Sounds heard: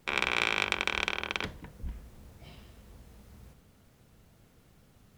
door, domestic sounds and home sounds